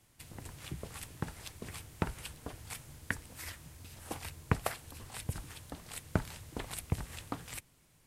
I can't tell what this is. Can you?
passos me
that me recording my step sound in a silent ambiance (inside my room).
i was not really walking, just making some static steps in front of the
microphone. (i needed those for a short film)